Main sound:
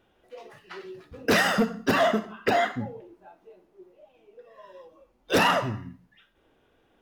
cough